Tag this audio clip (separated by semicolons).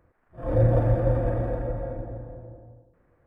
dark; evil; fear; ghostly; Halloween; sinister; spooky; thriller; uncanny